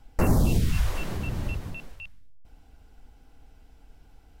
missile launch 2
White noise manipulated until it sounds like a rocket or missile being launched.
exhaust, missile, rocket